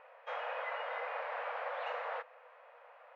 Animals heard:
Eastern Chipmunk, Hermit Thrush, Red-eyed Vireo